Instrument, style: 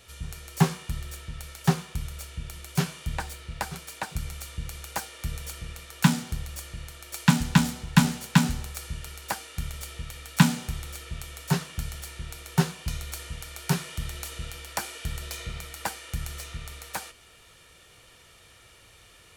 drum kit, latin